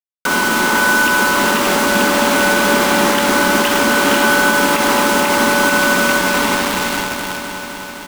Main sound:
pump